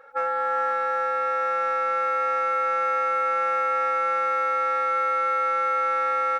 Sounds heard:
wind instrument and woodwind instrument, musical instrument, music